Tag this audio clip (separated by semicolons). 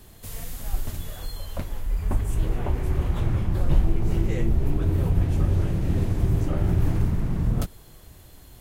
class; australia; melbourne; w; tram